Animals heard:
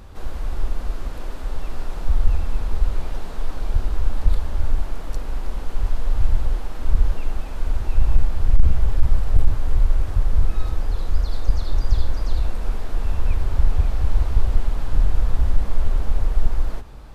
American Robin, Ovenbird